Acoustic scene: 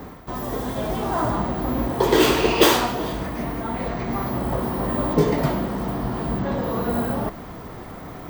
cafe